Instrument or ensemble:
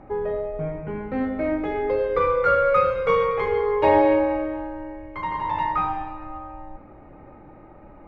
solo piano